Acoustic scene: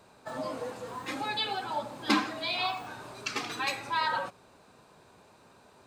cafe